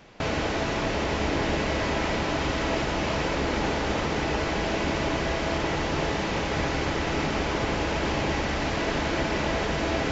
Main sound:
fan